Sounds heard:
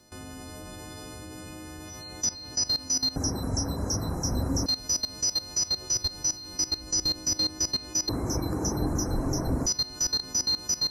bird vocalization and bird call and bird song, bird, wild animals, animal